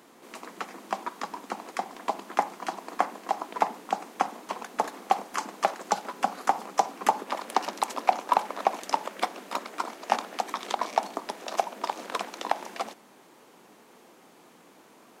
trotting horse in rural road
Recordings on a country road in the North of Spain , where by surprise I came across a horse came trotting producing a panoramic effect from left to right curious.
field-recoding, horse-sound, rural-sound, soundscape